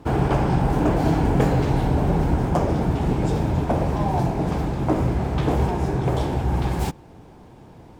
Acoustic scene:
subway station